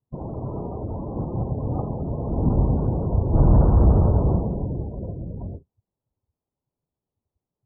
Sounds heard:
thunder, rain, water, thunderstorm